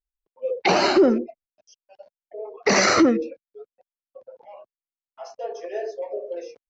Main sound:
cough